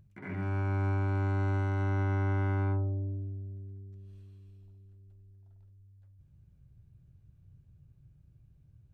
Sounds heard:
bowed string instrument, musical instrument, music